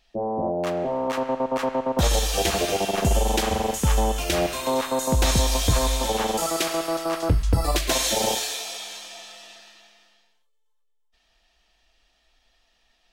Someone in my classroom is making some parodic tv game based on the french "questions pour un champion". He asked me to make the jingle and here's the result.